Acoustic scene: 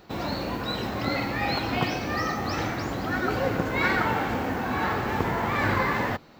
park